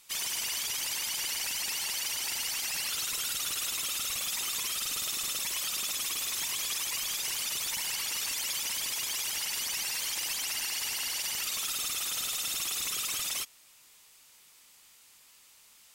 granular ambience 7 stardust attack
Created entirely with granulab, simulation of subatomic space particle sized piranhas attacking the outside of your reentry capsule.
ambient, artificial, free, granular, sample, sound, stereo, synthesis